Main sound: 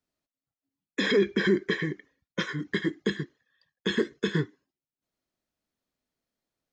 cough